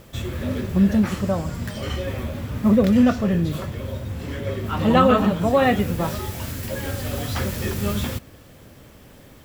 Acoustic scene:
restaurant